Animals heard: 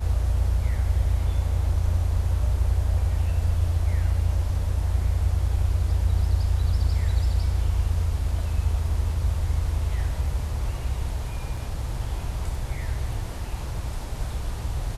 Common Yellowthroat, Veery